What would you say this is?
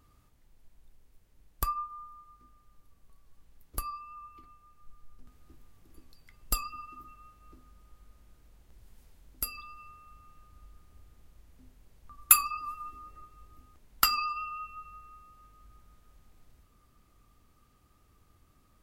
Sound of flicking a half filled glas of wine